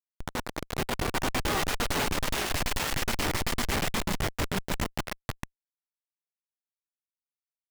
fpphone-rollpast
Toy pull-along phone rolling towards, then past the microphone, making a strange mechanical squawking noise.
mechanical, toy